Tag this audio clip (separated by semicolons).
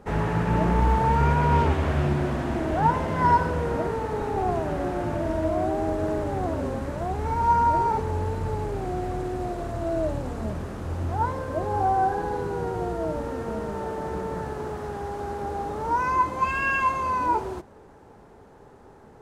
cat; field-recording; fight; meow; street